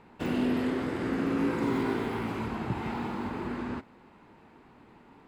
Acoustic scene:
street